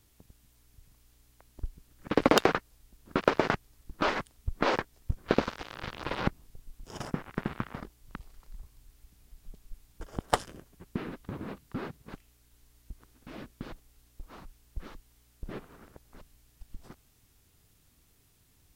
touching a paper
ambient, perception